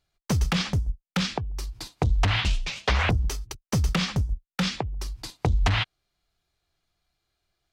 140 dubstep loop 5
Genre: Dubstep
Tempo: 140 BPM
Made in reason
Enjoy!
140, bpm, drum, dubstep, hihat, kick, loop, snare